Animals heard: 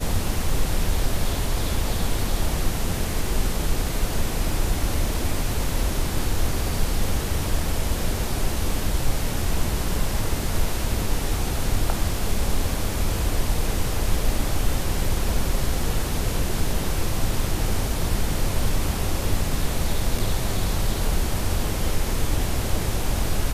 Ovenbird